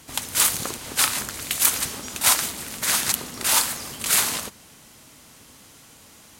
me walking on dry leaves in a forest in early spring
birds, field-recording, footstep, forest, leaves, step, walk, walking